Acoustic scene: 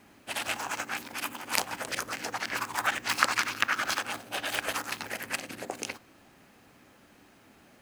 restroom